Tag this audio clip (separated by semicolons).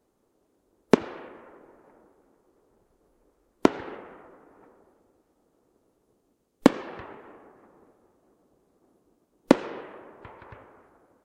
4; bang; boom; cracker; day; explosion; fire; independance; july; pop; rocket; show